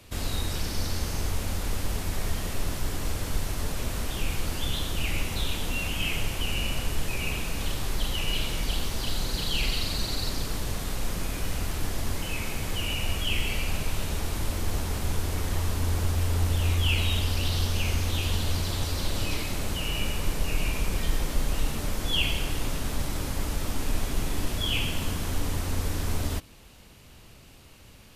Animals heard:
American Robin, Black-throated Blue Warbler, Ovenbird, Pine Warbler, Scarlet Tanager, Veery